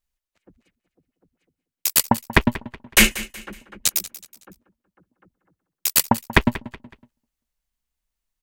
Massive Loop -50
An weird experimental loop with a minimal and minimal touch created with Massive within Reaktor from Native Instruments. Mastered with several plugins within Wavelab.
experimental, loop, minimal, drumloop, 120bpm